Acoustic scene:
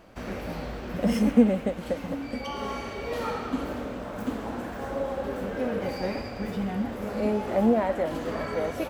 subway station